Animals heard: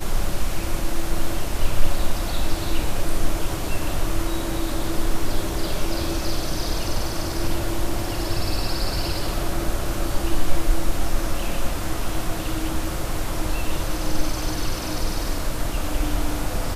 Chipping Sparrow, Ovenbird, Pine Warbler, Red-eyed Vireo